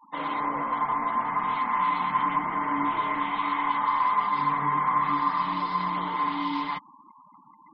a harsh tone texture